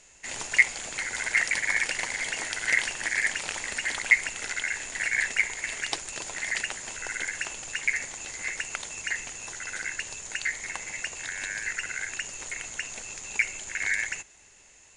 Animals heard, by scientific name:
Leptodactylus podicipinus, Pithecopus azureus